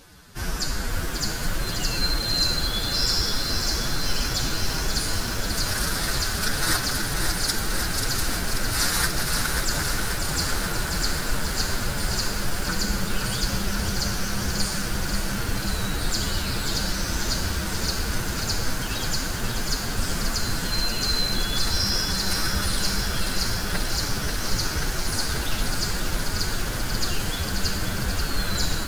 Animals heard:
Black-throated Blue Warbler, Black-throated Green Warbler, Eastern Chipmunk, Red-eyed Vireo